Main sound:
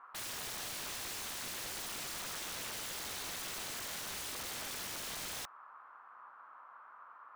lawn mower